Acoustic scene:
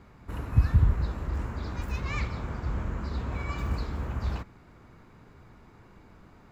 park